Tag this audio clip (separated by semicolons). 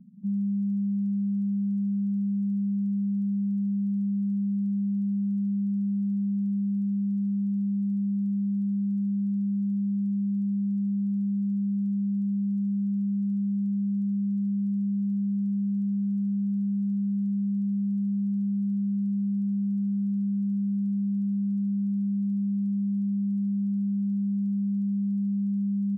sound; electric; synthetic